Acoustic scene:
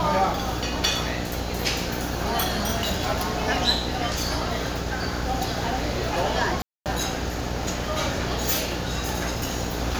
crowded indoor